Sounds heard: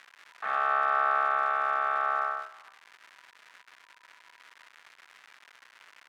bowed string instrument, musical instrument, music